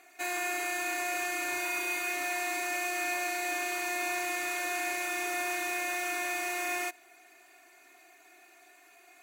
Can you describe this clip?
(CAUTION: Adjust volume before playing this sound!)
A separate sound clip from "Dumpster_Press_2" mostly rendered as the end when the machine is starting up and begins to crush the garbage.